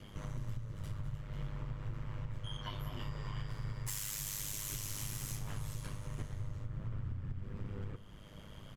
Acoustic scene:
bus